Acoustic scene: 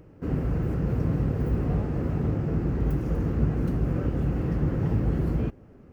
subway